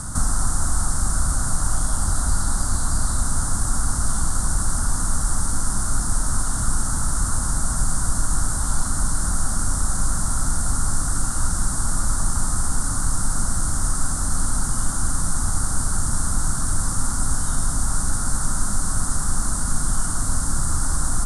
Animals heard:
Blue-headed Vireo, Ovenbird